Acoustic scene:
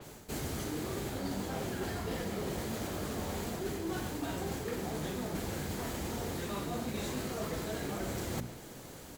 crowded indoor